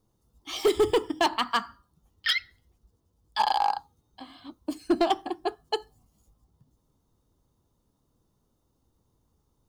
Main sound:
laughter